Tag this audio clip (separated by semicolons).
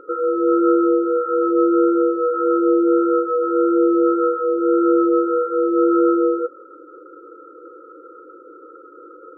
ambient; background; electronic; experimental; loop; pythagorean; sweet